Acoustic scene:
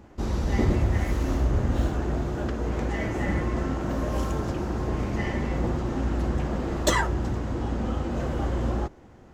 subway